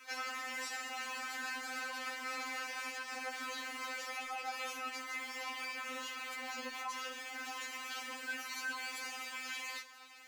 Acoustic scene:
street